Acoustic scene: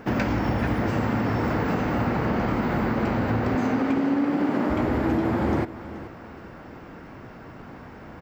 street